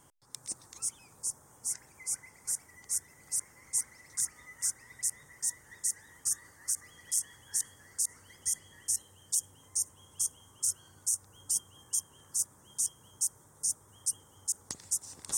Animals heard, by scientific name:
Yoyetta repetens